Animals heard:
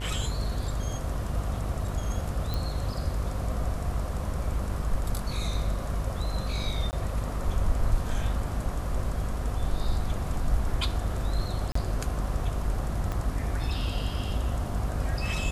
Common Grackle, Eastern Phoebe, Red-winged Blackbird, unidentified bird